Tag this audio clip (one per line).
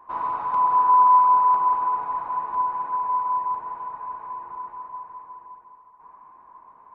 1000hz
1kHz
beep
echo
electronic
ping
reverb
reverberant
reverberating
signal
sonar
submarine
underwater